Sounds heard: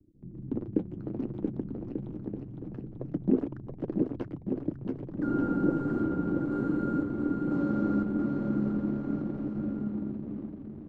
alarm